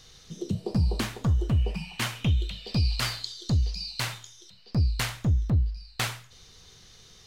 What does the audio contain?
mover 120bpm
Simple Drumbeat with percussion delayed and filtered
Filtering, Simple, Delay, Percussion